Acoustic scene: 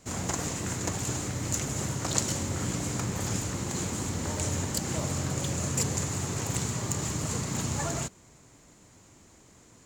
residential area